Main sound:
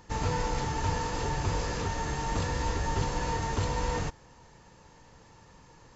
slide rail